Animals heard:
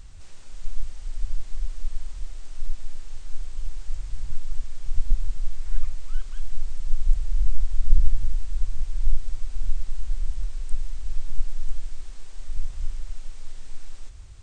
Band-rumped Storm-Petrel